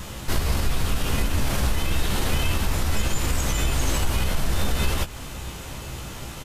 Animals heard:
Blackburnian Warbler, Red-breasted Nuthatch, Red-eyed Vireo